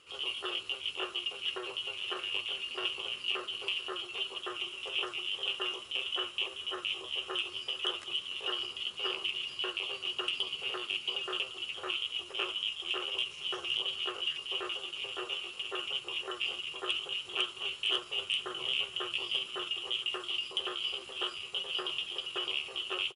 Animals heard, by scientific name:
Boana faber, Dendropsophus minutus, Elachistocleis bicolor, Sphaenorhynchus surdus